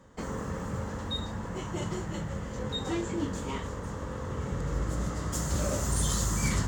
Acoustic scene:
bus